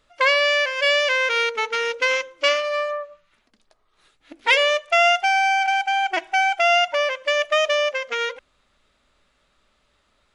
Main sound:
saxophone